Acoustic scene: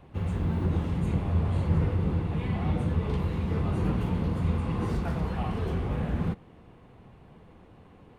subway